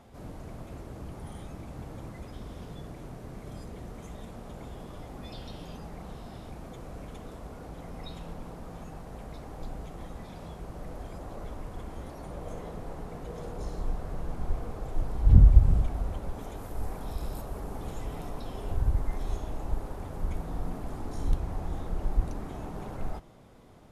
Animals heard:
Common Grackle, Red-winged Blackbird, unidentified bird